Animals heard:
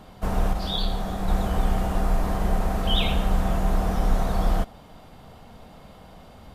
Blue-headed Vireo, Brown Creeper, Purple Finch